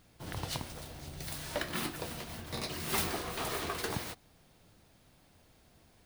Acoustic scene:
elevator